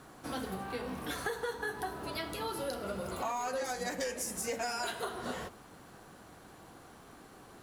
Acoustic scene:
cafe